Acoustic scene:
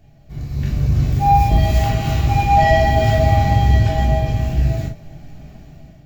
elevator